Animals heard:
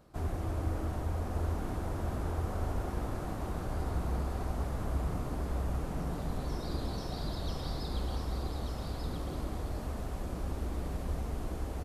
Common Yellowthroat